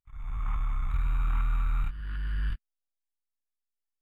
guacamolly pan bass
3 low grinding bass notes. Low to high(er).